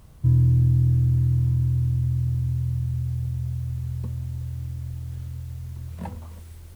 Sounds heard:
strum, guitar, plucked string instrument, musical instrument, music